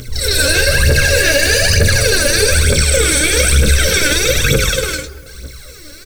monster roar
roaring of a creature, sounds so angry.
creature, monster, roar, giant